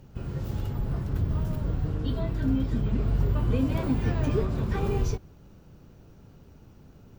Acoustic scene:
bus